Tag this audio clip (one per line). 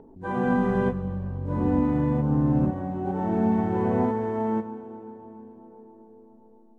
Ambient
Church
Dark
Orchestra
Organ